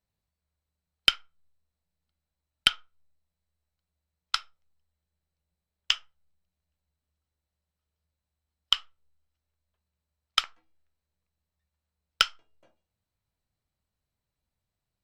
nunchucks wood hit fight punch